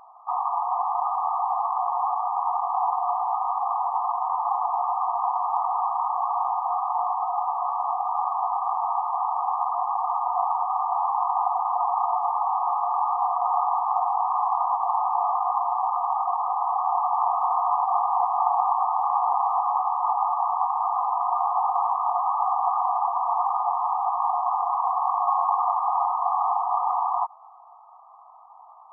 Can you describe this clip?
dark ambient high pitch tone scifi
pitch, scifi, processed